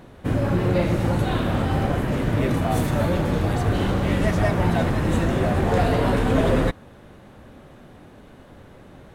Beach bar
Ambient sound of bar in the beach walk of Gandía in an afternoon of a day of november with calm weather. You can hear people in a quiet bar with an ambient sound of the beach.
a, bar, beach, gand, people, walk